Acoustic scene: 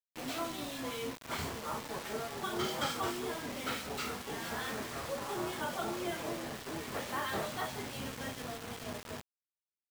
cafe